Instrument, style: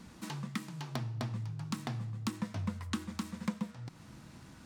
drum kit, funk